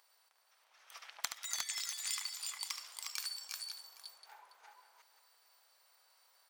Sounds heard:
shatter, crushing, glass